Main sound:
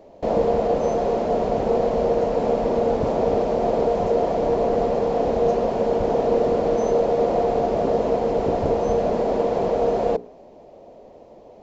fan